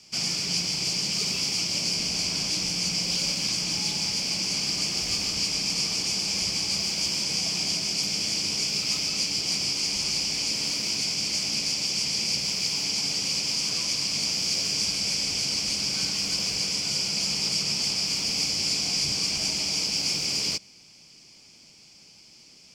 120803 Brela AT Hill 1 F 4824
A hillside above the Croatian coastal town of Brela, in the afternoon, featuring crickets, some quiet background traffic, and nothing much more.
These recordings were done during my recent vacation in Brela, Croatia, with a Zoom H2 set at 90° diffusion.
They are also available as surround recordings (4ch) with the rear channels set to 120° diffusion. Just send me a message if you want them, they're just as free as the stereo ones.
atmo, crickets, Croatia, field-recording, Hrvatska, mediterranian, nature